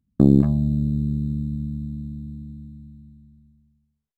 First octave note.
bass, guitar, multisample